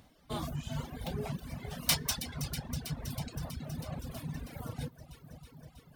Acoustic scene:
crowded indoor